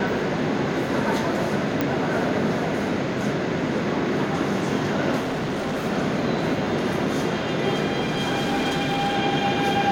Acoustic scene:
subway station